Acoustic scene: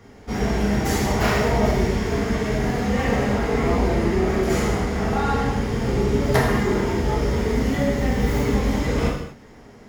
crowded indoor